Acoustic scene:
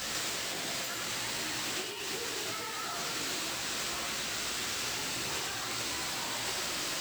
park